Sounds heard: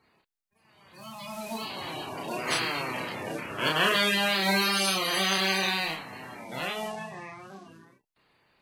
motorcycle, motor vehicle (road), vehicle